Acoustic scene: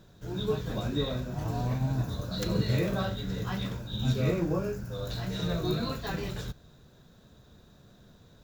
crowded indoor